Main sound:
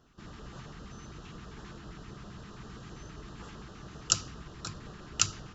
valve